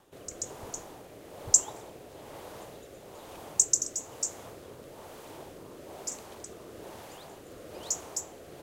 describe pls
Robins often come near you during winter, so I could record this one reasonably well. Other birds (and distant shots) in background